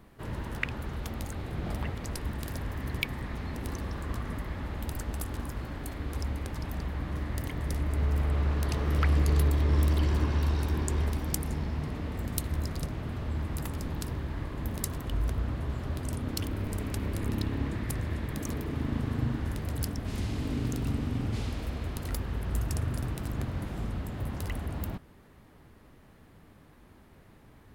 Melting snow dripping from trees - in a quiet garden-suburb environment. Cars, passing airplane and some birds in background.
trees, melting